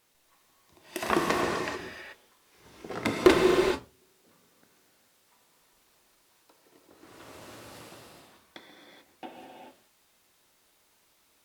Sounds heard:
drawer open or close, domestic sounds and home sounds